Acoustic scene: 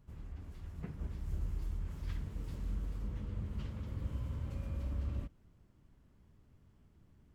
bus